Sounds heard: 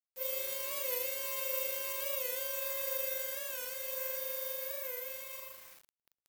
harmonica, musical instrument, music